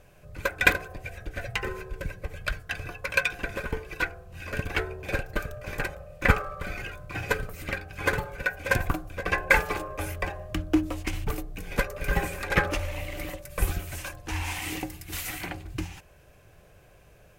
Messy Fingerpads on Tire Spokes FULL
Long file with all spokes sounds
bicycle, bike, fingers, hand, spinning, spinning-wheel, spokes, tire, wheel, whirr